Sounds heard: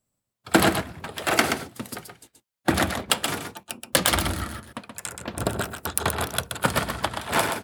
thump and thud